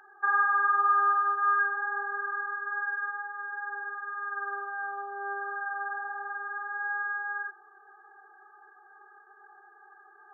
This is an (electronic) atmosphere processed in SuperCollider
ambience, ambient, atmosphere, electronic, processed, supercollider